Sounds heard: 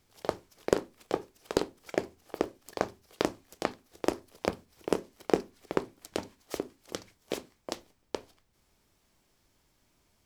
run